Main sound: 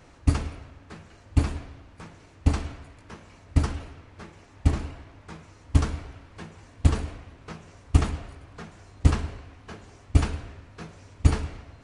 jackhammer